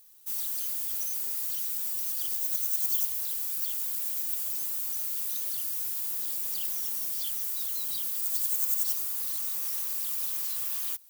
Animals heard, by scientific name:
Poecilimon jonicus